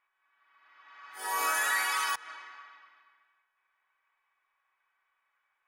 Heal Short
holy, healer, spell, priest, heal, skill